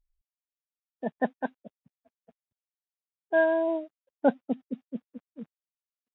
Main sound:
laughter